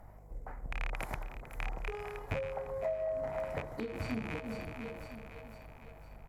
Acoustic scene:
elevator